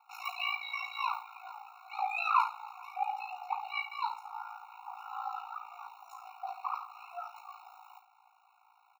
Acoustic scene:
residential area